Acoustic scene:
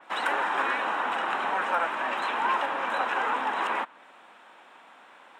park